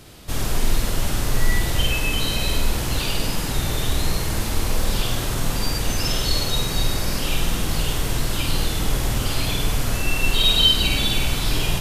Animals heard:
Eastern Wood pewee, Hermit Thrush, Red-eyed Vireo